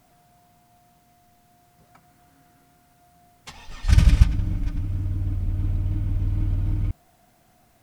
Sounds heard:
idling, engine starting, car, motor vehicle (road), vehicle, engine